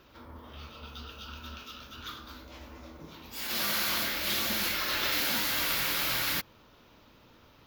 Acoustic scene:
restroom